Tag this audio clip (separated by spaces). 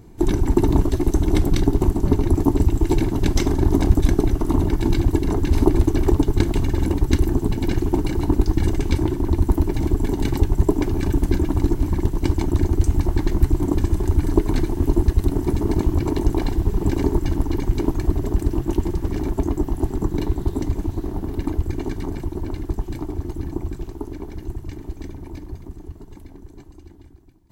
breakcoffee time waterstovecoffee